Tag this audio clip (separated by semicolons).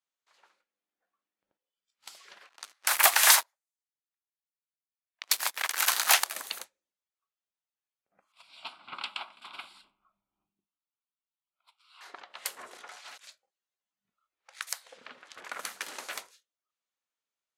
book; flick; flip; newspaper; notebook; page; pages; paper; read; reading; sound; turn-over